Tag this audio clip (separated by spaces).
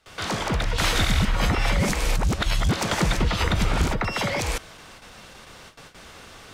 from Sounds